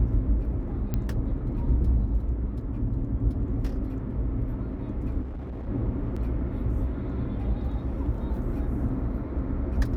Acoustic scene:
car